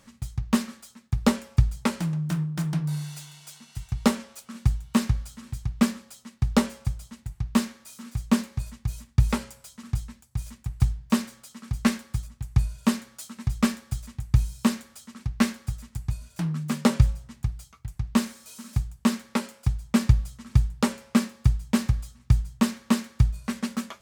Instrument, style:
drum kit, rock